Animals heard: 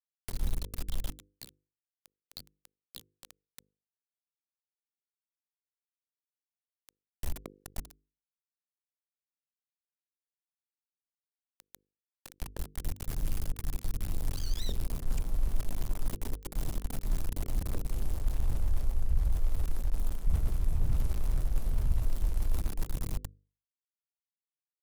Eurasian Skylark, Hawaii Amakihi